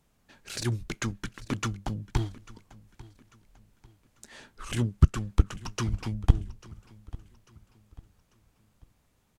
Beat toungy
beat, beatbox, bfj2, dare-19